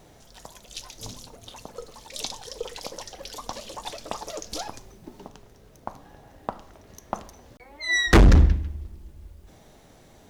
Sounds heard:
walk and footsteps, slam, door, domestic sounds and home sounds